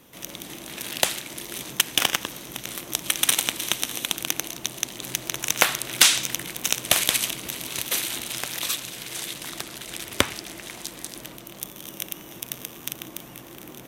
Sound created for the Earth+Wind+Fire+Water contest.
Recording of plastic bags and bubbles, candles, cigarettes and a lighter.
Mainly the sound is made with plastic.
A little reverb finalizes the mix.
It was mastered using a warm compression and equalization.
Fire = Collage of plastic bags, lighter, candles and cigarettes